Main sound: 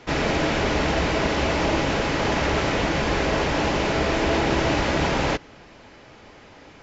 fan